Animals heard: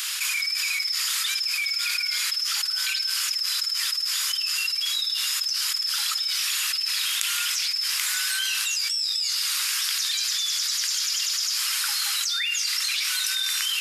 Rufous Chatterer, Slate-colored Boubou